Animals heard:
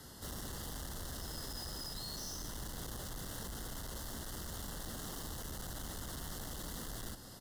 Black-throated Green Warbler